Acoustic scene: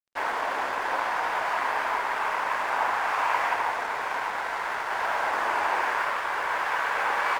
street